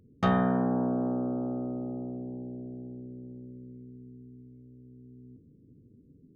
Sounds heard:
acoustic guitar, guitar, plucked string instrument, musical instrument, music